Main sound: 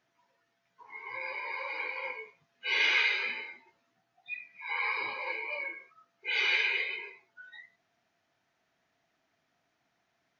sigh